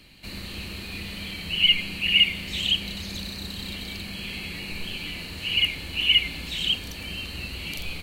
A recording made around 5 AM in early April....the peaceful but yet exhilirating ambience of Spring birds and crickets. There is an ocassional cricket who sounds like he literally must have been sitting point-blank in front of my microphone - a great surprise, you can literally hear his wings stridulating. Recorded using the Handy Zoom H4N and the built-in stereo mics.
ambience, birds, crickets, early-morning, field-recording, forest, katydid, nature, nature-scape, peaceful, pleasant, serene, sound-scape, spring, woods